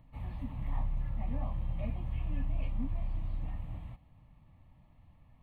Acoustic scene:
bus